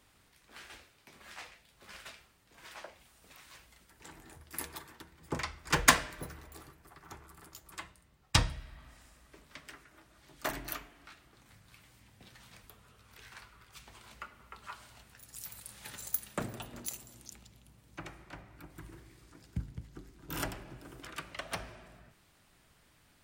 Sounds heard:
door open close, footsteps, keychain